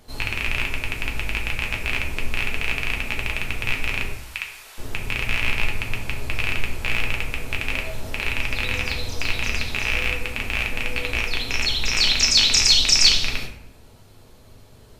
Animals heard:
Eastern Wood pewee, Mourning Dove, Ovenbird, Pine Warbler, Red-eyed Vireo